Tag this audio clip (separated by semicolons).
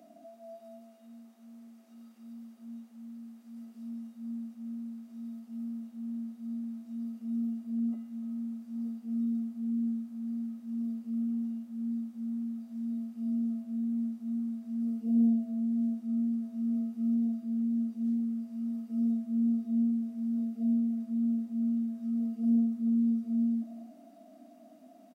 bowl; drone; harmonic; singing-bowl; thalamus-lab; tibetan; tibetan-bowl